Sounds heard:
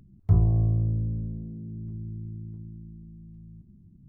bowed string instrument, musical instrument, music